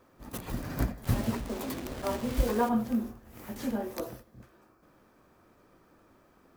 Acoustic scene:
elevator